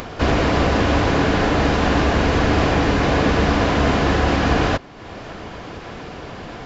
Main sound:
fan